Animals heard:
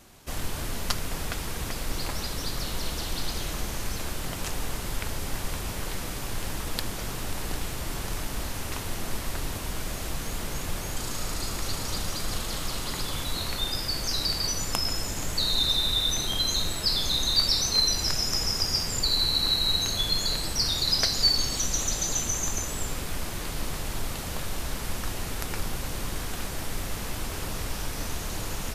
Black-and-white Warbler, Northern Parula, Northern Waterthrush, Winter Wren